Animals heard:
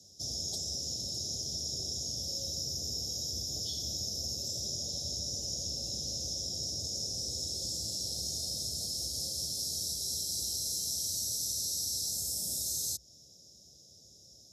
Amazonian Motmot, Buff-throated Woodcreeper, Hauxwell's Thrush